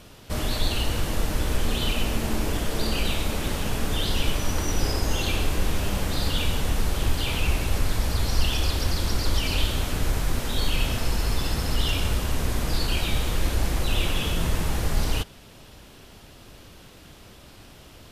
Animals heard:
Black-throated Green Warbler, Ovenbird, Pine Warbler, Red-eyed Vireo